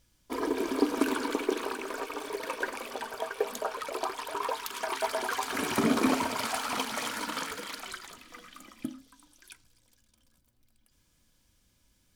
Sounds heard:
toilet flush, gurgling, domestic sounds and home sounds, water